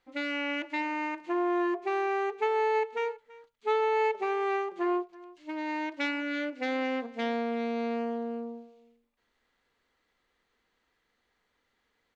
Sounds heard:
wind instrument and woodwind instrument, musical instrument, music